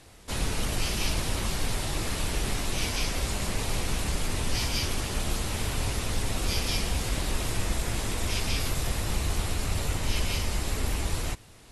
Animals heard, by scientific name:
Pterophylla camellifolia